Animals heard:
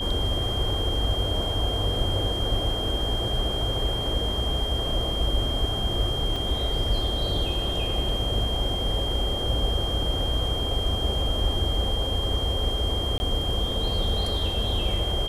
Veery